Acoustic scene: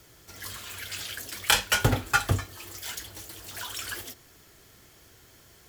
kitchen